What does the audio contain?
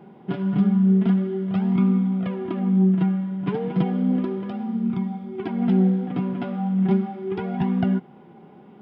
tapehead dulcimer
This is a short loop I made with a Cassette tape head as a pickup on a single guitar string across a plank of wood and played with a plastic fishing discorger like a Hammered Dulcimer. Fed through my Nux MFX-10 effects pedal into a Boss Loopstation and then recorded into Reaper.